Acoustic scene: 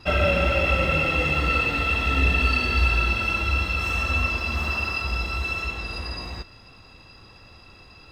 subway station